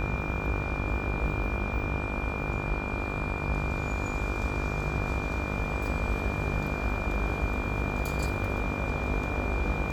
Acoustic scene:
street